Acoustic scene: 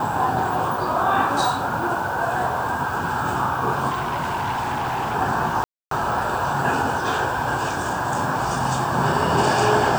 residential area